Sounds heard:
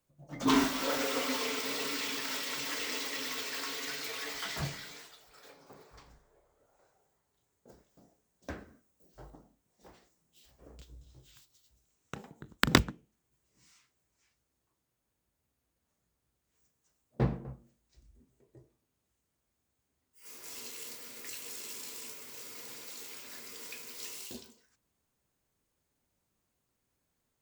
door open close, footsteps, running water, toilet flushing, wardrobe drawer open close